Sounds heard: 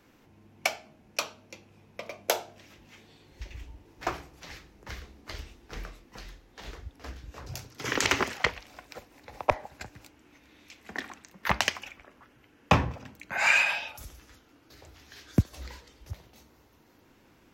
footsteps, light switch